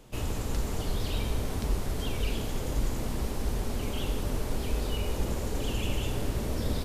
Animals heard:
Red-eyed Vireo, Unknown